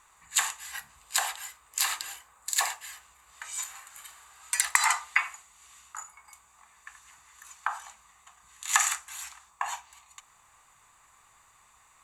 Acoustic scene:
kitchen